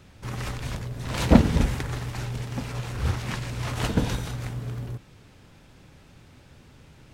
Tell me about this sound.
Bathroom PaperBath
sound of paper